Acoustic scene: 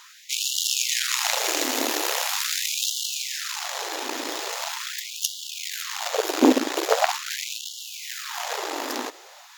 street